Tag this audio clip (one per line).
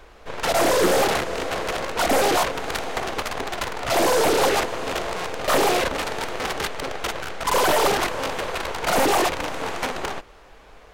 arpeggio
resonance
chords
loop
distortion
synthesizer
arp
chord
synth
static